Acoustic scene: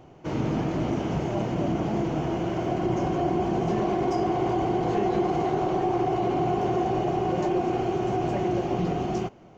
subway